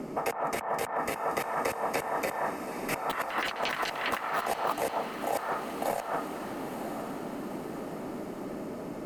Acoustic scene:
kitchen